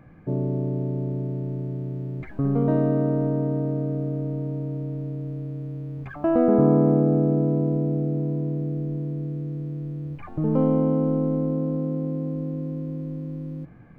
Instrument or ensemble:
electric guitar